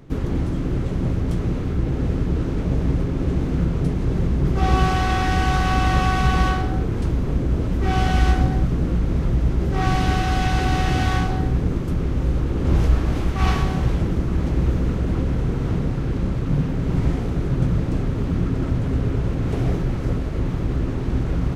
Morocco-train
The warning device is very useful when driving a train.
Zoom H2
16 bit / 44.100 kHz (stereo)
Morocco - february 2010